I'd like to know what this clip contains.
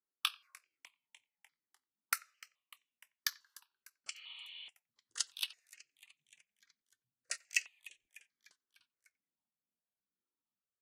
Recording of three different lamps turning on and off.